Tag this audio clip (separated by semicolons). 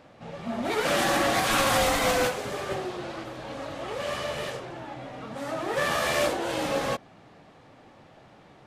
car; h4; field-recording; f; zoom; revving; horsepower; formula-one; pulse-rate; vroom; howl; fast; racing; rapture; 1; formula-1; engine; accelerating; f1; battle; exciting; sound; noise